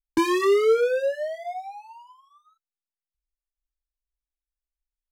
A bouncy sound.
rising, bloop, bounce, bleep, boing